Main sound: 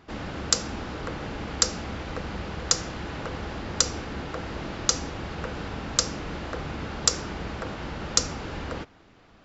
valve